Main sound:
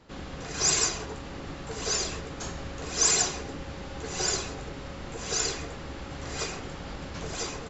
slide rail